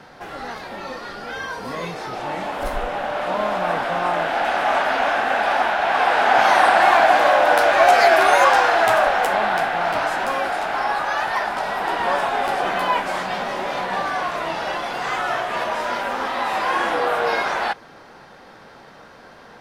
Soccer Stadium 06
Field-recording of a Dutch soccermatch.
Recorded in the Cambuur Stadium in Leeuwarden Netherlands.